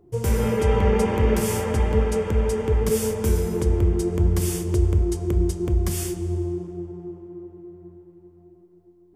Similar to ambient beat 1 but less happy